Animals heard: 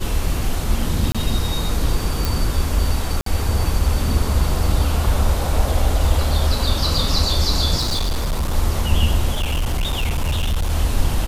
Ovenbird, Scarlet Tanager, White-throated Sparrow